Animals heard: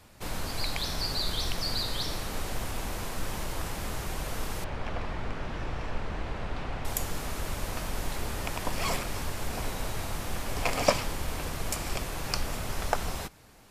Common Yellowthroat